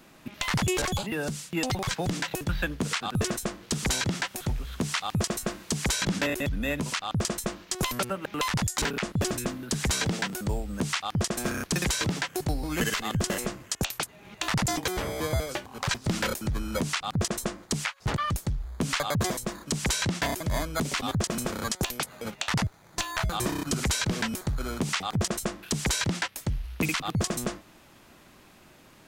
Otter Drummer
An old recording made with a tool I developed in Max/MSP called "Smooth Otter"